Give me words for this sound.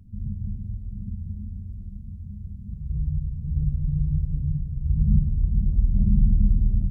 Following the Events
Triple OSC transformed notes with echo effect.
Mixed in Audacity.
ambient, wave, events, evil, darkwave, scorn, bass, fx, raw, following, ambiance, dusk, effect, osc, cavern, cavernous, modulate, odds, darkness, glitch, dark, sorrow, dull